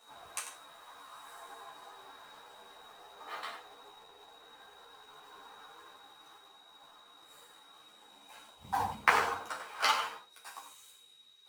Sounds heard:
window open close